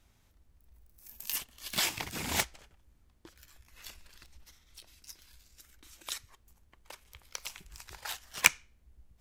Medical stuff in packaging. It is going out.
Recorded with Zoom H2. Edited with Audacity.
cardboard, foil, foley, packaging, unpacking